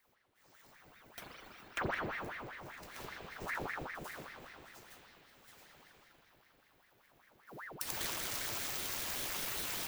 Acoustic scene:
restroom